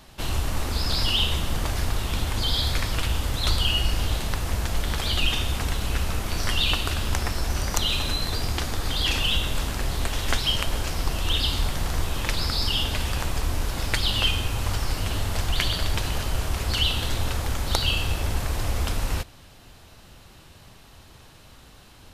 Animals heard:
Black-throated Green Warbler, Red-eyed Vireo